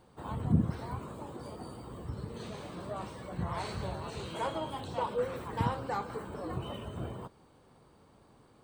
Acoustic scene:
park